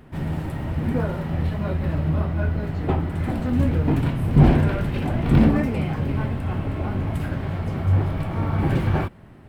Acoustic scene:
bus